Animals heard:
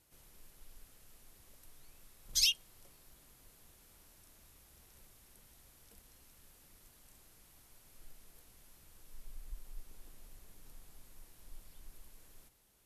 Hawaii Amakihi